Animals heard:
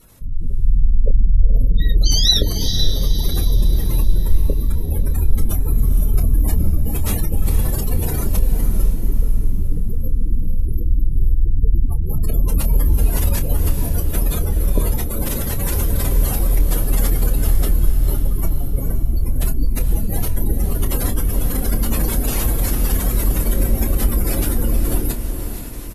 Hawaii Amakihi